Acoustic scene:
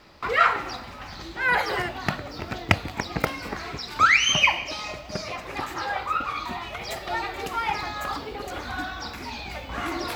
park